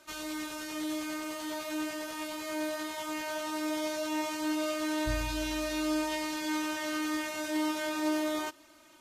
Shadow Maker-Dining Room
What awaits you in the Dining Room?
What you hear is the sound of an old mystic Engine, or something else, i don´t know. I made it with Audacity. Use it if you want, you don´t have to ask me to. But i would be nice if you tell me, That you used it in something.
Ambiance, Ambient, Cinematic, Engine, Entrance, Evil, Film, Horror, Light, Maker, Movie, Nightmare, Spooky